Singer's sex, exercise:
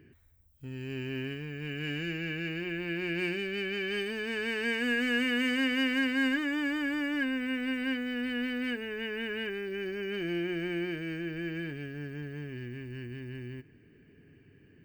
male, scales